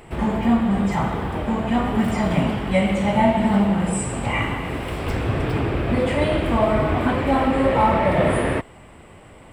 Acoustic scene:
subway station